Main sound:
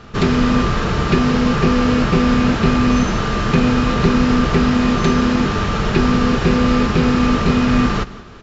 slide rail